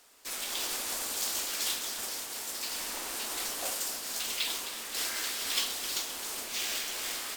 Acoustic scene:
restroom